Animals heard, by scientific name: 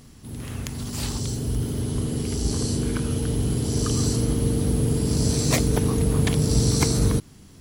Neotibicen robinsonianus